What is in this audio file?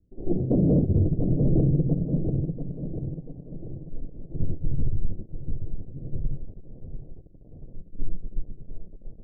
Sea-waves splash gully-090714
Recording of waves in gully. Tascam DR-100
coast, shore, field-recording, monster, sea, gully, gargle, waves